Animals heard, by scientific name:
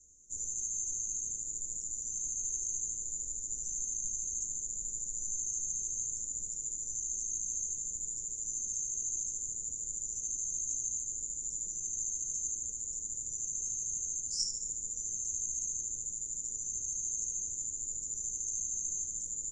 Dendropsophus minutus, Leptodactylus podicipinus, Pithecopus azureus